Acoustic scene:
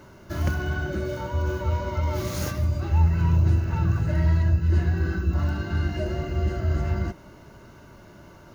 car